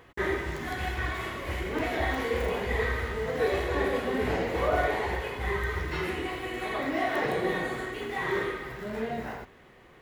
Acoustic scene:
crowded indoor